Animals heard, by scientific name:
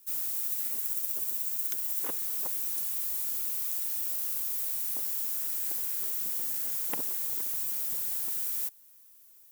Omocestus bolivari